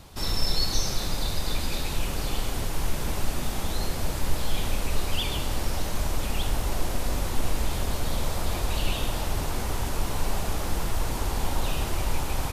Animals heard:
Black-throated Green Warbler, Northern Flicker, Ovenbird, Red-eyed Vireo